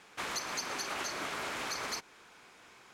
The first spring storm. The sound of rain, birds singing, thunder. April 2020.